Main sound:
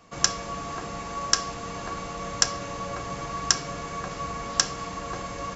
valve